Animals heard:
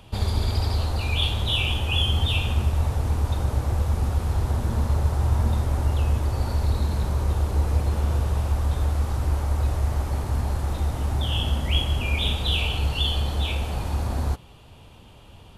Hairy Woodpecker, Scarlet Tanager